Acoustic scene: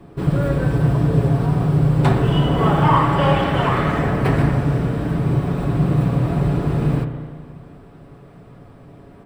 subway